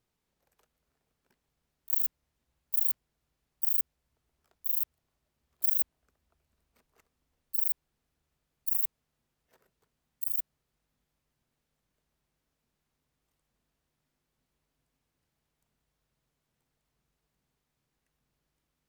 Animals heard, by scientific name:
Rhacocleis poneli